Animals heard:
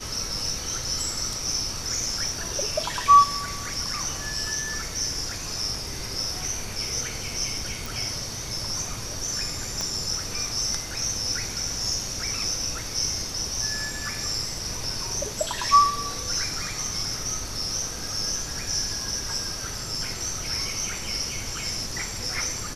Black-billed Thrush, Black-throated Antbird, Russet-backed Oropendola, Undulated Tinamou, White-winged Becard, unidentified bird